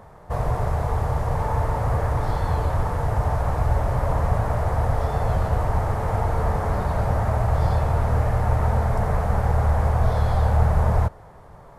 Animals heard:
Gray Catbird